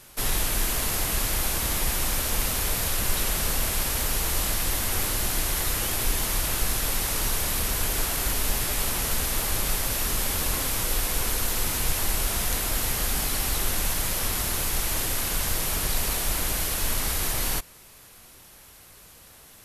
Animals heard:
Hawaii Amakihi